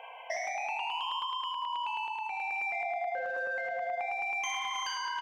Xylophone only loop